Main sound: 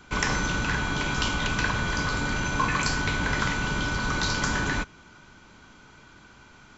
pump